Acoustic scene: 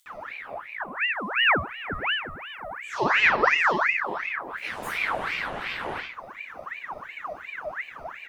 elevator